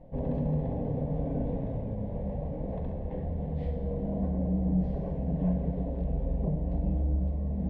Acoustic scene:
bus